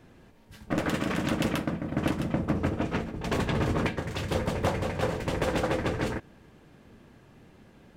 I'm shaking a closet and the stuff inside shakes along. Recorded with Edirol R-1 & Sennheiser ME66.